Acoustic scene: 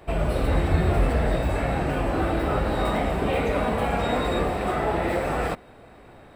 subway station